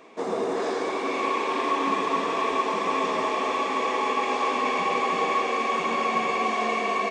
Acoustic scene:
subway station